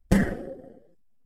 electro bounce
video game sounds games
games, sounds, video